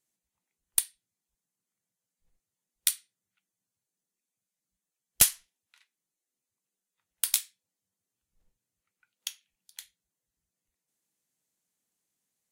revolver clicks 02
Random clicks from a Colt Navy replica.
revolver, cock, colt, gun